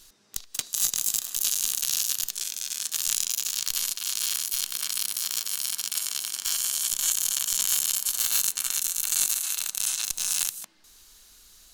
The sounds of welding
factory, field-recording, industrial, industry, machinery, welding